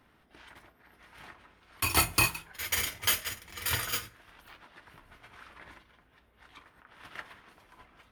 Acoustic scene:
kitchen